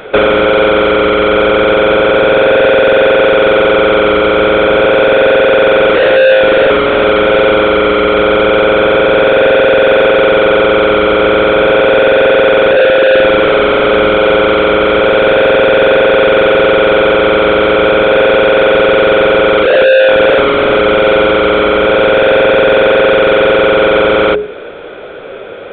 Distorted sin wave scream 6 [LOUD]
dark, distortion, noisy, loud, hard, processed, distorted, sfx, experimental, vst, noise, hardcore, flstudio, sine, gabber